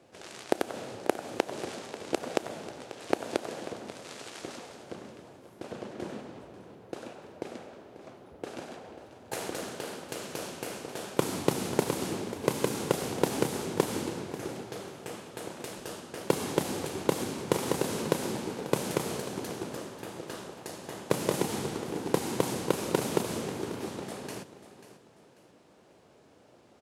New year eve firework recording 4 channels Zoom H4N Behringer C-2 Microphones edited and post processed in Ardour
explosion, fieldrecording, fireworks, new-year